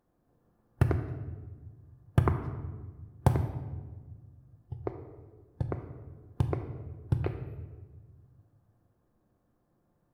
a total of eight footsteps- 4 with some impact and 4 softer ones. use how you want.
concrete, foot, footsteps, hard, surface